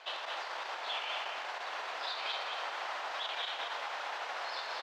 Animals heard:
Ovenbird, Red-eyed Vireo